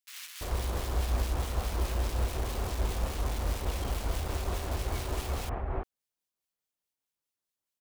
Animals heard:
Red-eyed Vireo